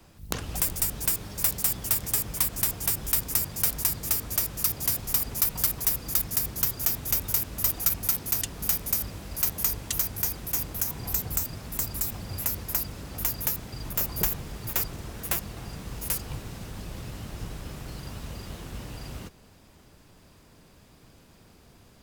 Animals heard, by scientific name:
Poecilimon mytilenensis